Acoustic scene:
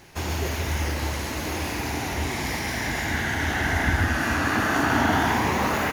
street